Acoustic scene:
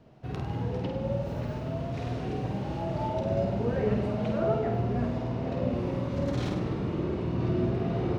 subway